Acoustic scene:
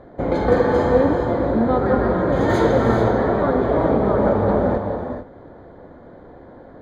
crowded indoor